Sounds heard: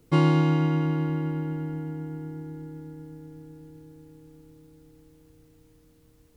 acoustic guitar, strum, guitar, plucked string instrument, musical instrument, music